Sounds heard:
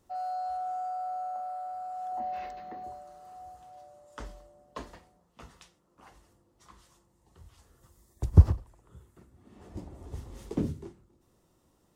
bell ringing, footsteps